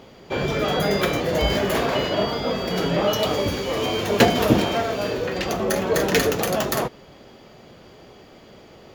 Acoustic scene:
cafe